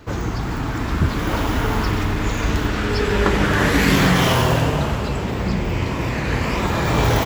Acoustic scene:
street